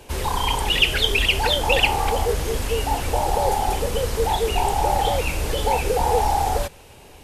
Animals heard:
Common Bulbul